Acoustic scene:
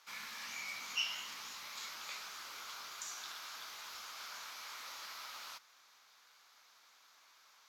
park